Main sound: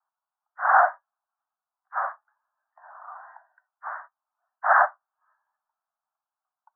sniff